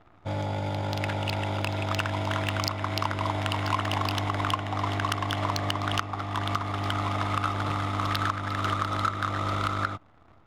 This sound is created with a record of a working coffee machine. I have applied a noise reduction, compression and normalize effect on the sound to make it clearer and eliminate the noise on it.
Then, I cut the introduction/outroduction and create a fade in/out.
Typologie de Schaeffer :
V’ - Pour le début du son avec l’impulsion
X - Pour le bruit de fond de la machine étant en marche
V’’ - Pour le bruit du café qui coule tout au long de l’enregistrement
Morphologie de Schaeffer :
Masse : son cannelé
Timbre harmonique : Terne
Grain : Le grain est assez rugueux
Allure : Le son est composé du vibrato de la machine
Dynamique : l’attaque est violente
Profil mélodique : Les variations sont plutôt glissantes
Profil de masse : /